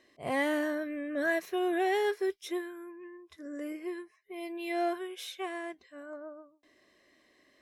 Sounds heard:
female singing, human voice, singing